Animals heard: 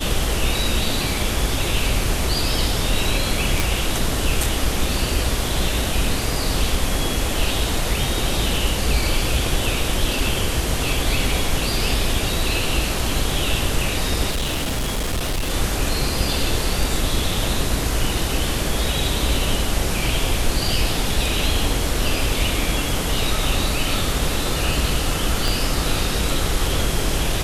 Eastern Wood-Pewee, Red-eyed Vireo, unidentified bird